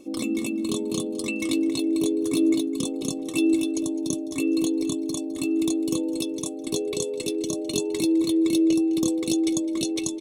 Playing randomly on African primitive instrument
home, office